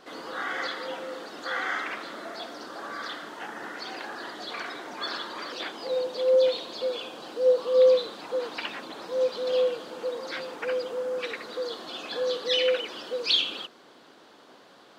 Park Birds Streptopelia Decaocto and Different High Pitch Birds Mono
This ambient sound effect was recorded with high quality sound equipment and comes from a sound library called Summer Ambients which is pack of 92 audio files with a total length of 157 minutes.
nature, pond, pitch, atmosphere, single, birds, crane, atmo, ambience, summer, background-sound, water, swamp, cranes, seagulls, bird, bittern, high, soundscape, countryside, eurasian, ambient, reed, warbler, field, meadow, ambiance, background